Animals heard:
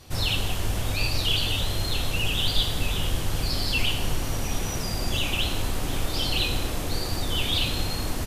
Black-throated Green Warbler, Eastern Wood pewee, Red-eyed Vireo, Scarlet Tanager